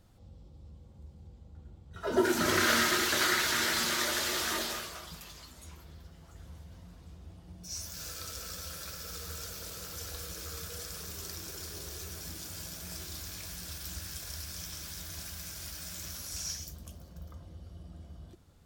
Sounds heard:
running water, toilet flushing